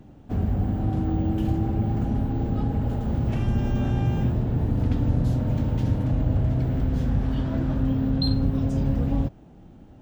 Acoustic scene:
bus